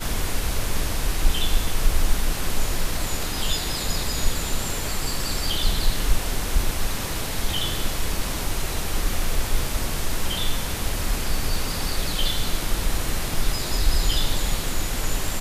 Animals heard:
Western Tanager, Yellow-rumped Warbler